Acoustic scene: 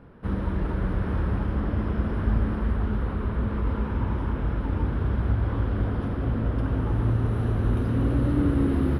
street